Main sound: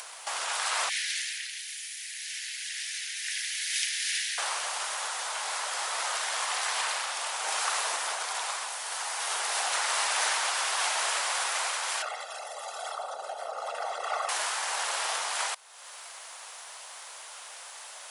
waves